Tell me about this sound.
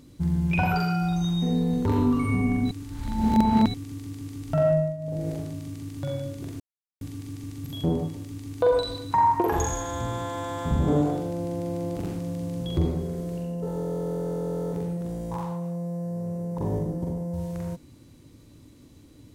4th version of random patch 62
artificial, electronic, random